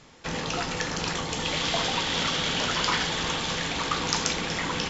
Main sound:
pump